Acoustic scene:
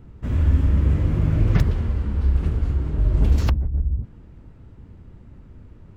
bus